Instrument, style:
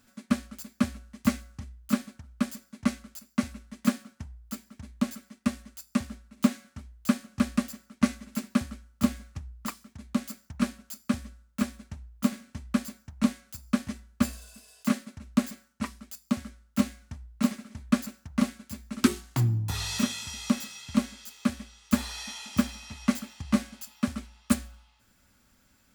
drum kit, neworleans